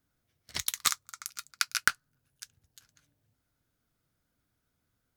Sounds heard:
crackle, crushing